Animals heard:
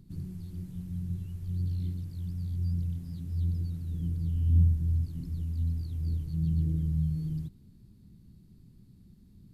Eurasian Skylark